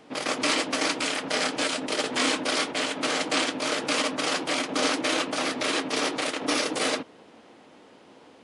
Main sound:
speech